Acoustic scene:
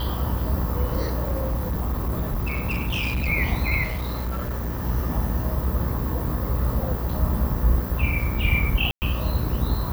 park